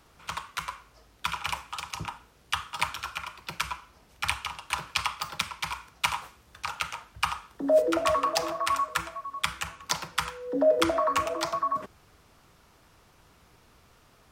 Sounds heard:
keyboard typing, phone ringing